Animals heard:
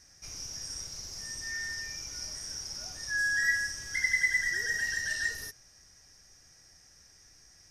Amazonian Motmot, Black-faced Antthrush, Cinereous Tinamou, Hauxwell's Thrush, Plumbeous Pigeon, White-throated Toucan